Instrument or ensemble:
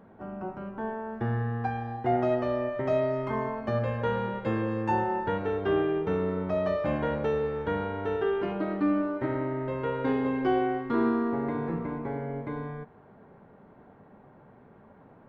solo piano